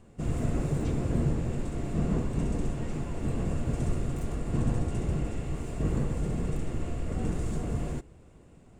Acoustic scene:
subway